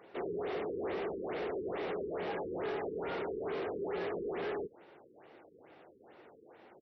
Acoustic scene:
subway